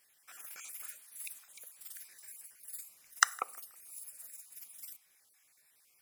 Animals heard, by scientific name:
Pholidoptera griseoaptera